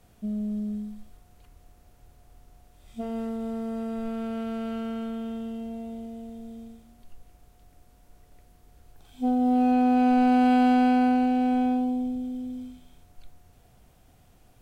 Scale by Duduk - Armenian double-reed wind instrument
Recorder: Zoom H4n Sp Digital Handy Recorder
Studio NICS - UNICAMP
escala, armenia, duduk, double-reed